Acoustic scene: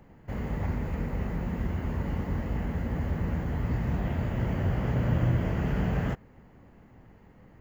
street